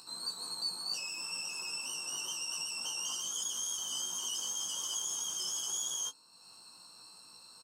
Tea kettle coming to full boil whistle, used it for background kitchen sound.